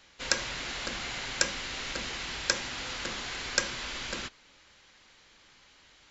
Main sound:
valve